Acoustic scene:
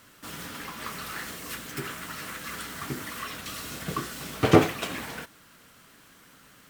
kitchen